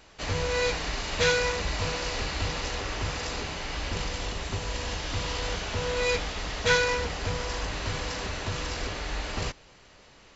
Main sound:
slide rail